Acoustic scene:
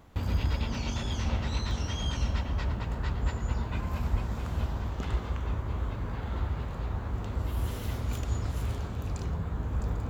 park